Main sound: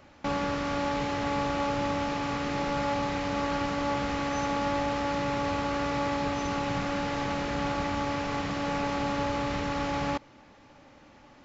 fan